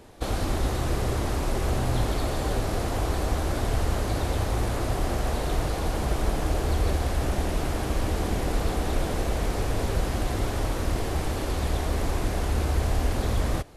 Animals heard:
American Goldfinch